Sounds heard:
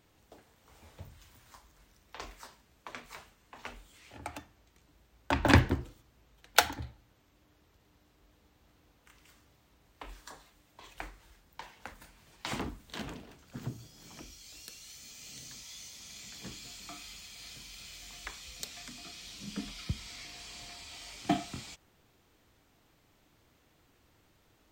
footsteps, window open close